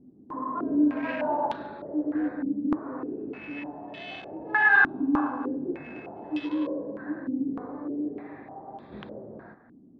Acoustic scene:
subway station